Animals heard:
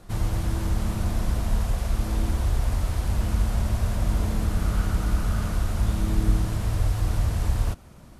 unidentified bird